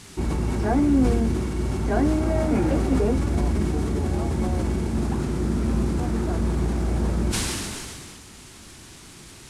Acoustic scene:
subway